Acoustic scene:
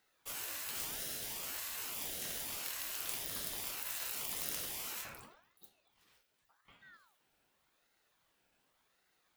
restroom